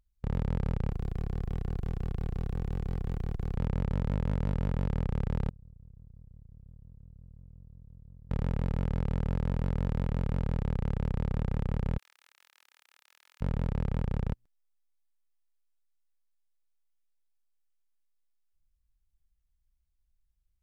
02 LowOsc Rough
This is a 30-second long steady oscillation using the lowest end of the theremin. Tonal and wave form settings were set for a "grainy/sawtooth" feel. Great for creating a rumbling, ugly oscillations, psycho sounds. Twist and tweak it and bend it to your will!
Every effort has been made to eliminate/reduce hum and distortion (unless intentionally noted).